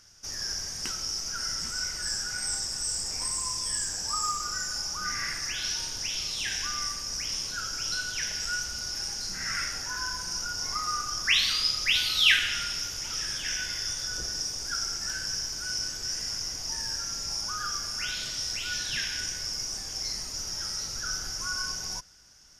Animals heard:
Dusky-throated Antshrike, Screaming Piha, White-throated Toucan, unidentified bird